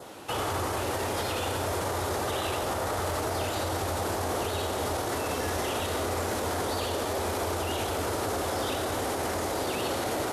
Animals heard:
Red-eyed Vireo, Wood Thrush